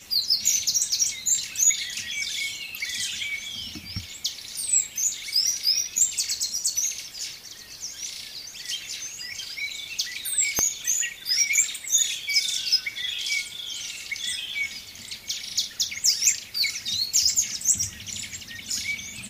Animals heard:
Amethyst Sunbird, White-browed Robin-Chat, White-browed Sparrow-Weaver